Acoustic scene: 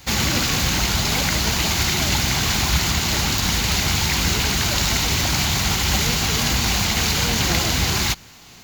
park